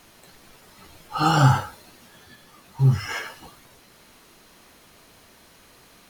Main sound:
sigh